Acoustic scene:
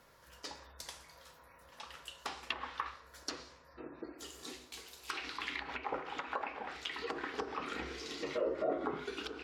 restroom